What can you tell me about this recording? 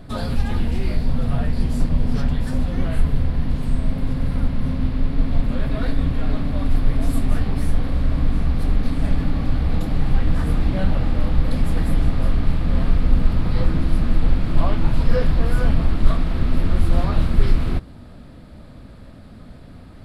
201002062200-Fahrt-U-Bahn
Binaural recording. Used in-ear microphones. It's the ambient sound I recorded riding a subway train in Munich.
binaural, field-recording, germany, munich, ride, subway, train